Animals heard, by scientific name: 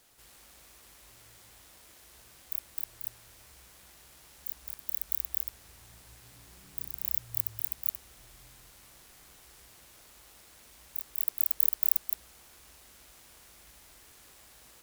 Barbitistes yersini